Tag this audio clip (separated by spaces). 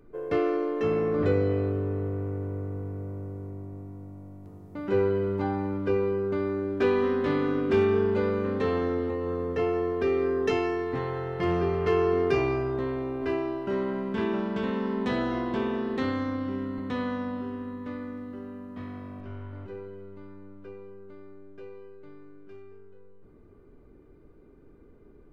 Original Sample Piano